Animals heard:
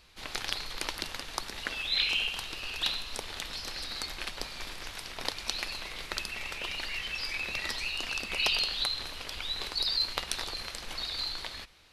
Hawaii Akepa, Iiwi, Omao, Red-billed Leiothrix